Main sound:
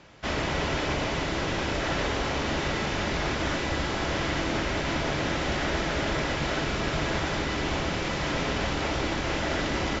fan